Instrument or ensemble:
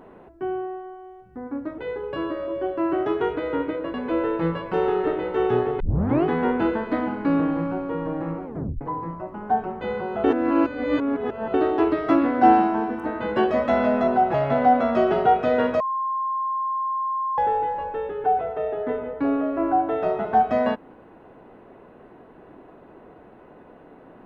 solo piano